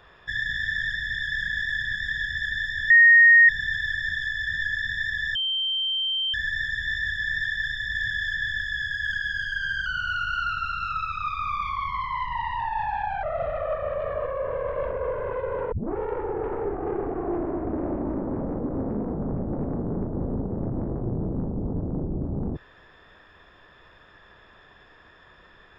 Demo of a range of various sounds from cross-modulating two sine waves.
This is a demonstration of a noise production technique -- this sound is not likely to be particularly useful on its own, though you may find certain sections to be good source material for further processing toward some goal. This is noise produced by cross-modulating two sine wave oscillators, with both frequency and amplitude modulation used, plus a variable delay in the frequency modulation that is varied by a low-pass filtered product of the outputs. This is as opposed to using a white noise (random) source and then modifying its output (especially with filters) -- here, no random noise source is employed. The two oscillators feed the left and right channel, but a certain amount of a composite signal is mixed into both to form a solidifying center -- that center signal is taken from the product of the two and simply filtered with a 9-sample moving average.